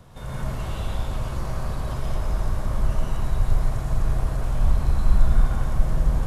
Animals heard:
Black-capped Chickadee, Common Grackle